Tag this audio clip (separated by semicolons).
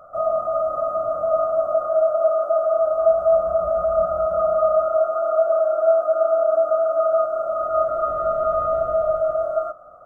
Ambiance; Creepy; Metallic